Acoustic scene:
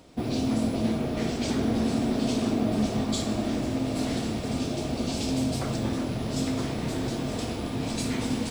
elevator